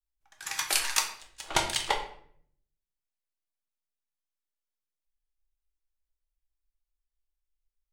This was done for a play.